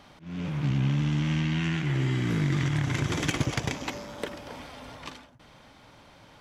motorcycle dirt bike motocross pull up fast smooth cool kick stand down